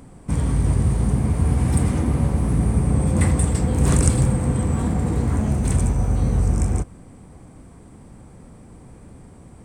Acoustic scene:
bus